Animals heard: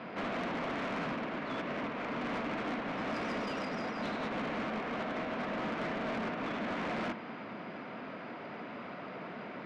Blue-headed Vireo, Yellow-rumped Warbler